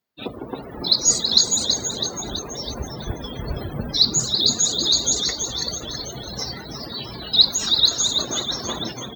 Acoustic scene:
park